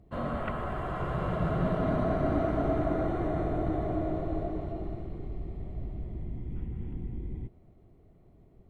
Drone sounds that are Intense and scary. Slow and breathy make it a true scary sounds.